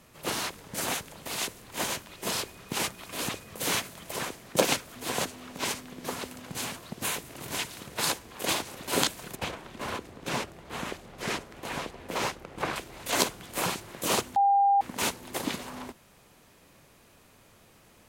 soupani nohama po zasnezene silnici
shuffling along a snowy road
footsteps, shuffling, snow, walk, walking